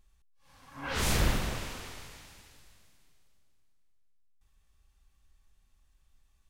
A very swift whoosh effect
swift, sfx, swoosh, fx, transition, whoosh